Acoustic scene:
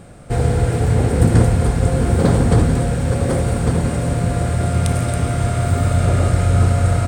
subway